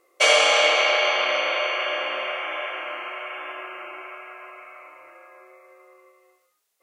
Multisampled 20 inch Istanbul Mehmet ride cymbal sampled using stereo PZM overhead mics. The bow and wash samples are meant to be layered to provide different velocity strokes.
cymbal, drums, stereo